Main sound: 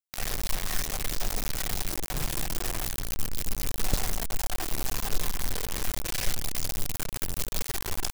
mosquito